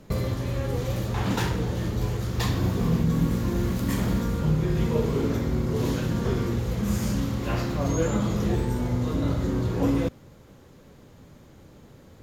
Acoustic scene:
restaurant